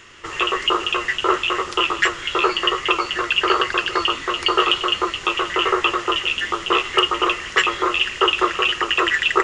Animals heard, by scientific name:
Boana bischoffi, Boana faber, Dendropsophus minutus, Sphaenorhynchus surdus